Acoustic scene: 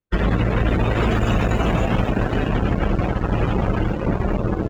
street